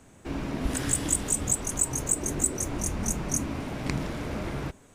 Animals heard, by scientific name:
Pholidoptera aptera